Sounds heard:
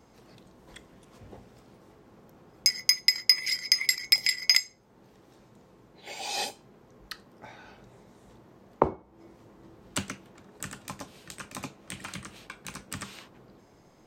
cutlery dishes, keyboard typing